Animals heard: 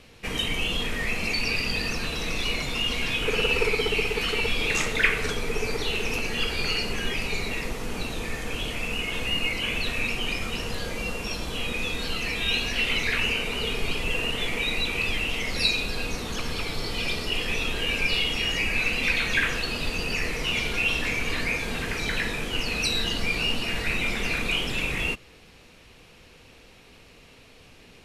Hawaii Amakihi, Omao, Red-billed Leiothrix, Warbling White-eye